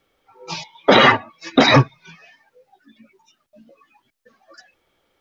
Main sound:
cough